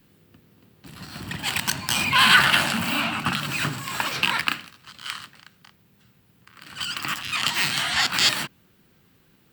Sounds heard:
sliding door, door, domestic sounds and home sounds